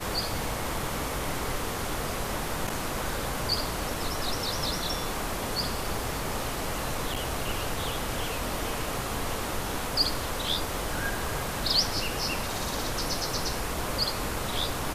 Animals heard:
Dusky Flycatcher, Fox Sparrow, MacGillivray's Warbler, Mountain Quail, Western Tanager